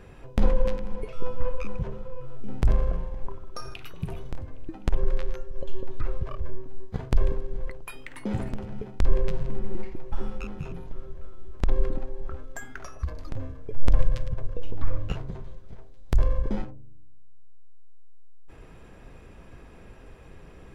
doggy glitch45
lowercase minimalism quiet sounds
lowercase, quiet, minimalism